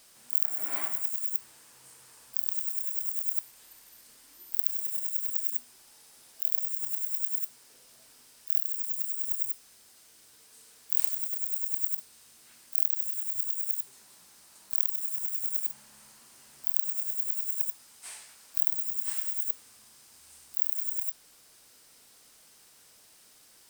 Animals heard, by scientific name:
Parnassiana fusca